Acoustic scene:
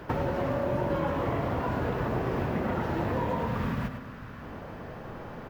crowded indoor